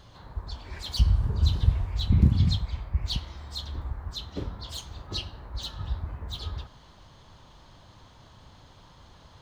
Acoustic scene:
park